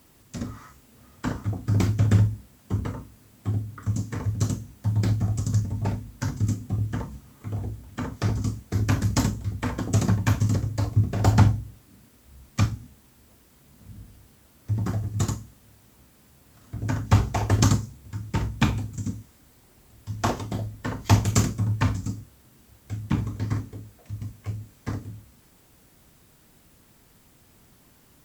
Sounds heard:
keyboard typing